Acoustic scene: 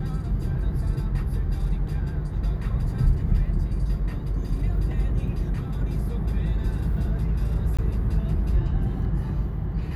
car